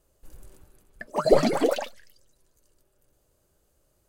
Bubbles With Bass
Short Bubbles sequence with a bit more bass
Air, Bass, Bubbles